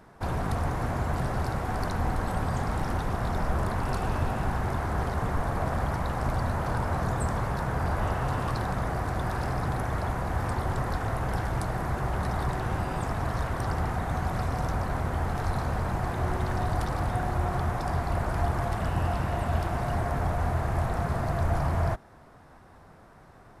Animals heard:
Tufted Titmouse